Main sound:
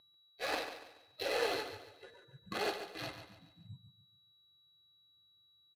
sniff